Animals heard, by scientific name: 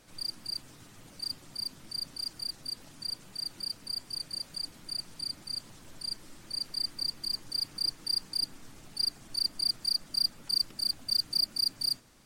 Gryllus campestris